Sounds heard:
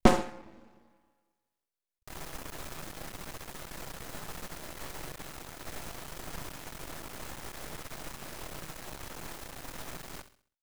snare drum, drum, percussion, musical instrument, music